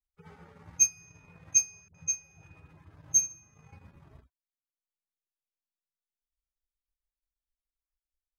bike bell on the street